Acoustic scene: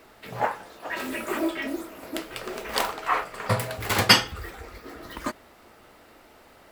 restroom